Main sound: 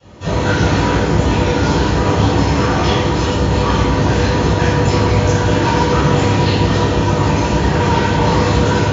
pump